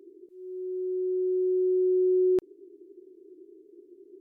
A sound that is a little scary, when actions happen, fits well in a horror game. Made with sfxr.